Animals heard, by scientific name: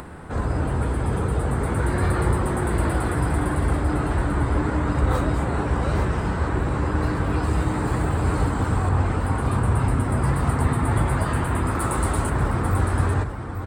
Microcentrum rhombifolium